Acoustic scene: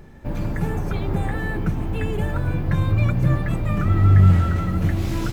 car